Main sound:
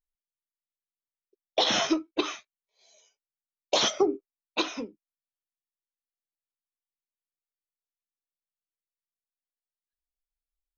cough